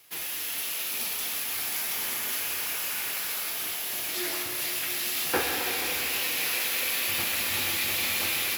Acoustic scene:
restroom